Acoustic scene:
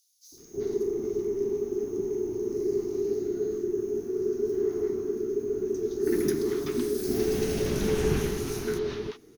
elevator